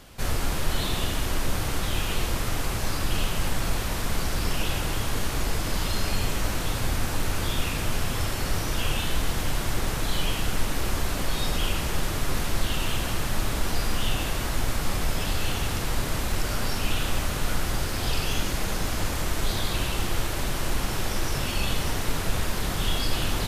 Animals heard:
Black-throated Green Warbler, Ovenbird, Pine Warbler, Red-eyed Vireo